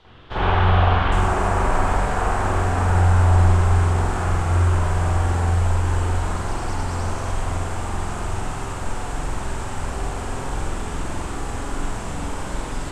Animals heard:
Black-throated Blue Warbler, Ovenbird